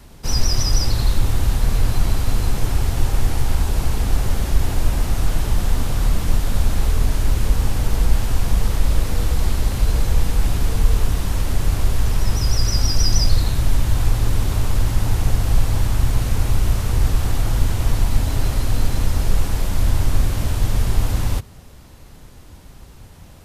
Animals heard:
Mourning Dove, Yellow-rumped Warbler